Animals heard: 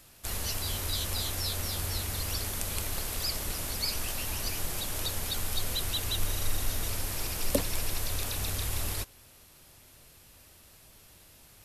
Hawaii Amakihi